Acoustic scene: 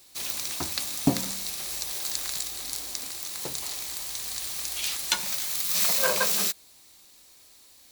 kitchen